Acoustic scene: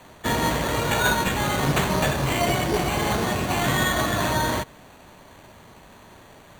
crowded indoor